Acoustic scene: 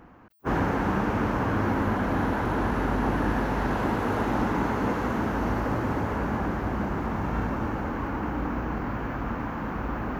street